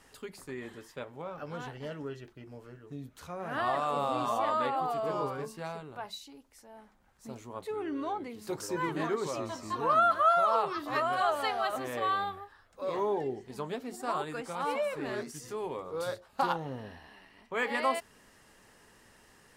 Interior vocal (French) ambiences: party on!
interior, party, localization-assets, vocal-ambiences, walla